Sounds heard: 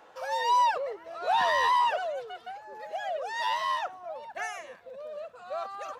cheering, human group actions